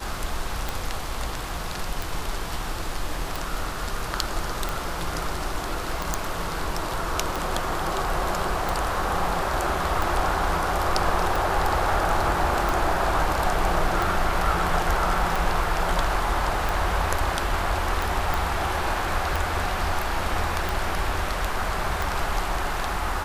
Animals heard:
American Crow